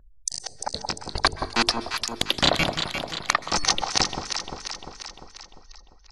clicks and pops 7
A strange glitch "beat" with lots of clicks and pops and buzzes and bleeps. Created by taking some clicks and pops from the recording of the baby sample pack I posted, sequencing them in Reason, exporting the loop into Argeïphontes Lyre and recording the output of that live using Wire Tap. I then cut out the unusable parts with Spark XL and this is part of the remainder.
beat, beats, click, clicks, glitch, glitches, granular, idm, noise, pop, pops